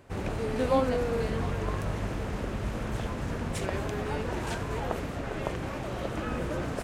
Rue Rivoli Paris
Rivoli street in Paris, afternoon, early automn 2007.
People are walking and talking on the pavement. Traffic all around.
Recorded with AB ORTF Schoeps
Recorded on Fostex FR2,
cars, city, crowd, field-recording, paris, people, street, tourist, town, traffic, urban